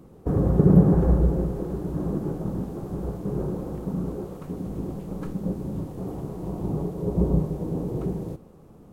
STE-050-quiet rumble thunder
Live recording of a thunderstorm with a long rumble.
recording, rumble, Thunder